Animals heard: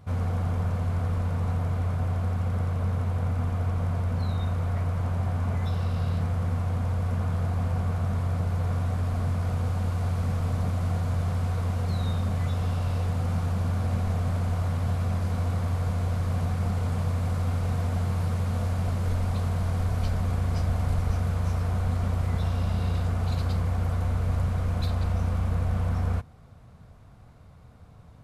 Red-winged Blackbird